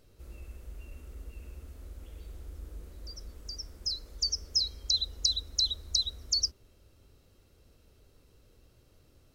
Afternoon in a natural reserve with willow trees and swamp habitats. Calls of a chiffchaff or Common Chiffchaff, (Phylloscopus collybita) ,a leaf-warbler. Zoom H4n